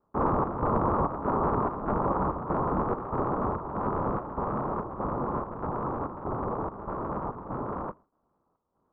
A laser hit with a massive reverb